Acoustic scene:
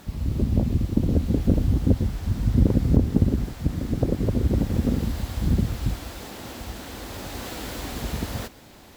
park